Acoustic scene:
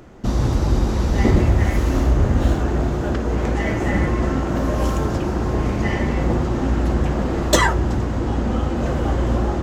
subway